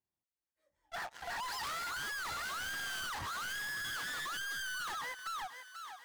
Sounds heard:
screaming, human voice